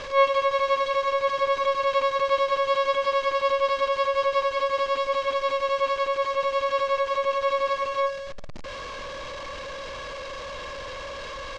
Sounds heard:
bowed string instrument, musical instrument, music